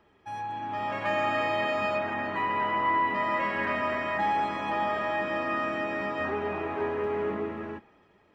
A short romantic love theme song with saxophone.